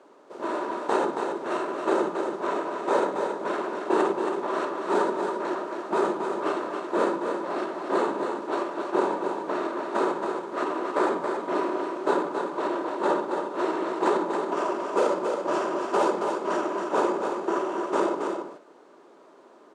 Animal Heavy Breathing
The sound of a large animal breathing heavily.
Created by modifying this sound:
Lowered the pitch and sped it up